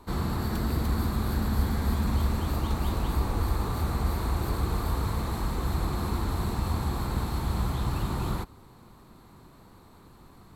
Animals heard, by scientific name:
Neocicada hieroglyphica